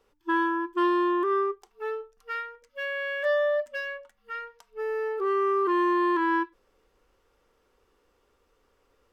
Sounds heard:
wind instrument and woodwind instrument, musical instrument, music